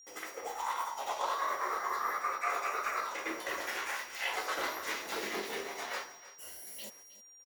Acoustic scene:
restroom